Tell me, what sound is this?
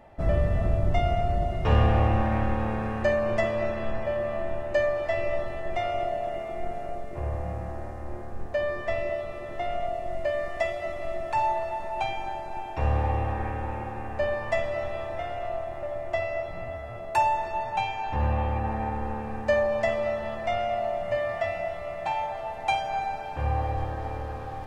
Cinematic elements with a piano melody